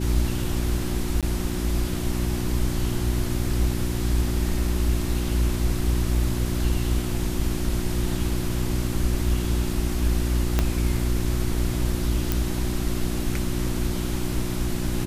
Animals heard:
Red-eyed Vireo